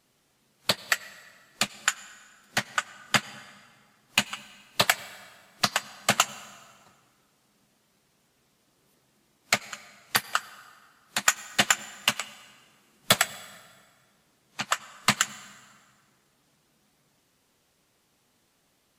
Hunting and pecking on an old computer keyboard
aka, pretty much how everyone's Dad types. (I used an old Gateway 2000 keyboard, circa 1994, for this, in case anyone's curious.)
computer, hunting, hunting-and-pecking, keyboard, pc, pecking, slow, typing